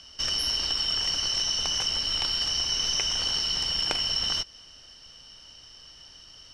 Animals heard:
White-eared Ground-Sparrow